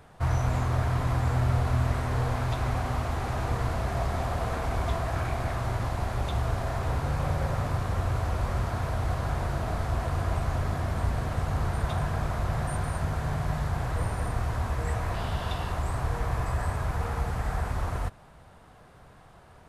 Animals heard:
European Starling, Red-winged Blackbird